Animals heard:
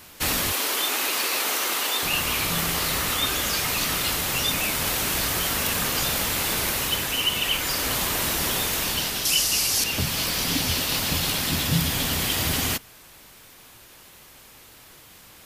Common Bulbul